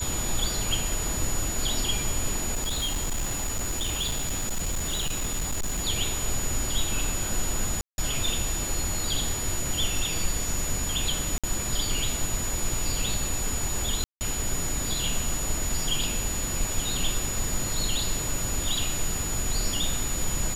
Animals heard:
Black-throated Green Warbler, Red-eyed Vireo